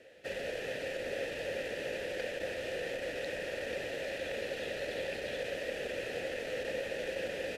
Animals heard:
Ovenbird